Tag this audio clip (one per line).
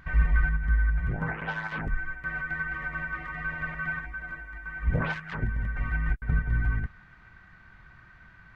drone
stutter
modular
digital
glitch
electricity
electronic
experimental
sci-fi